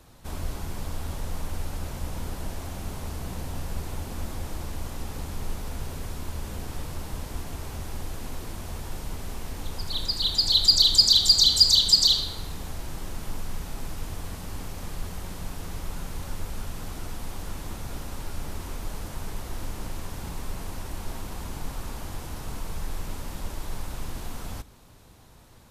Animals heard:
Ovenbird